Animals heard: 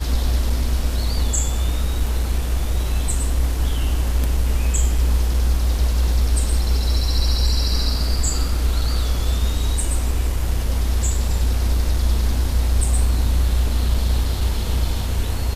American Crow, Black-and-white Warbler, Chipping Sparrow, Eastern Wood pewee, Ovenbird, Pine Warbler, Red-eyed Vireo, Unknown